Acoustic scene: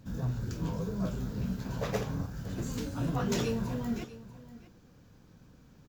crowded indoor